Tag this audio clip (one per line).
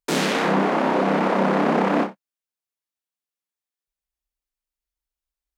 bass
gritty
serum